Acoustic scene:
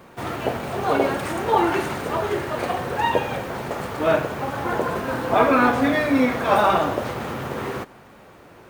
residential area